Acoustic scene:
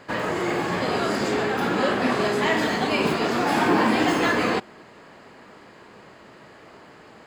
restaurant